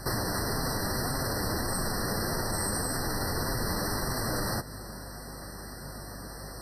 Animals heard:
Golden-crowned Kinglet